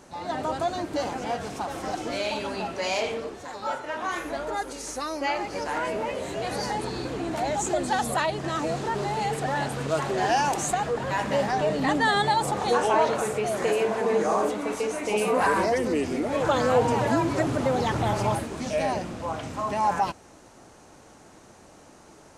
4propri8 vozes
Voices recorded during a religious street party in a small village in Brazil called Diamantina.
portuguese, voice, street